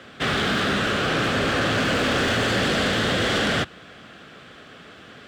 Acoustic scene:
street